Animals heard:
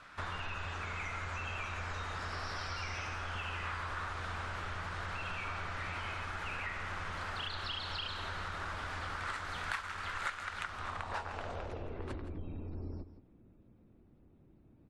American Robin, Black-and-white Warbler, Black-throated Blue Warbler, Mourning Warbler